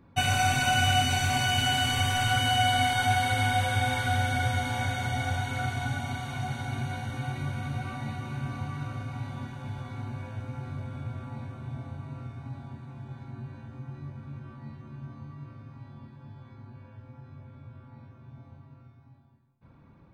LAYERS 022 - Giant Dust Particle Drone-91
LAYERS 022 - Giant Dust Particle Drone is an extensive multisample packages where all the keys of the keyboard were sampled totalling 128 samples. Also normalisation was applied to each sample. I layered the following: a soundscape created with NI Absynth 5, a high frequency resonance from NI FM8, another self recorded soundscape edited within NI Kontakt and a synth sound from Camel Alchemy. All sounds were self created and convoluted in several ways (separately and mixed down). The result is a dusty cinematic soundscape from outer space. Very suitable for soundtracks or installations.
multisample, pad, soundscape, dusty, space, cinimatic